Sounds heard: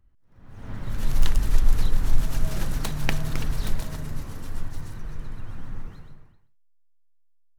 bird, wild animals, animal